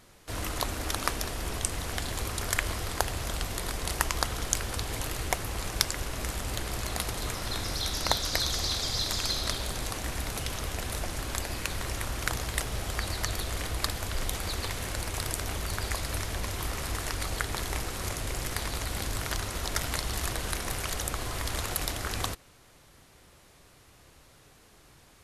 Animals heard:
American Goldfinch, Ovenbird